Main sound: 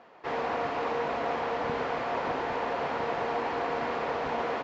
fan